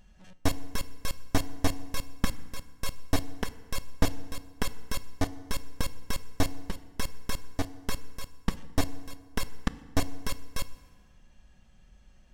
Audio 17Patt 13 100 bpm17
The sound chip of the HR 16 has a LOT of pins. A ribbon cable out to a connection box allows an enormous number of amazing possibilities. These sounds are all coming directly out of the Alesis, with no processing. I made 20 of these using pattern 13, a pattern I'd programmed a long time ago. But I could have made 200.. there's so many permutations.
Alesis, circuitbent, glitch, percussive